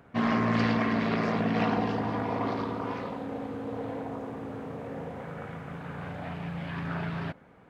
Two Spitfires Flyby
This is the sound of a Supermarine Spitfire Mk Vc with a Rolls-Royce Merline followed by a Spitfire Mk. IXe with a Packard Merlin.